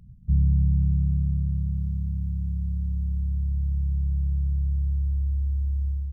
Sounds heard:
bass guitar, guitar, plucked string instrument, musical instrument, music